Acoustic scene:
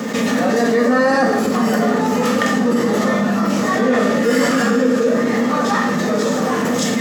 restaurant